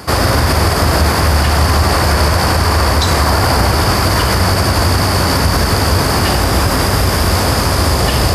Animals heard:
Common Grackle, Downy Woodpecker